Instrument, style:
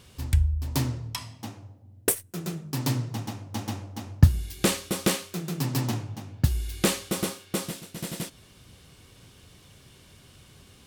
drum kit, rock